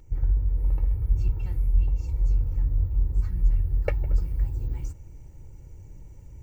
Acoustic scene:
car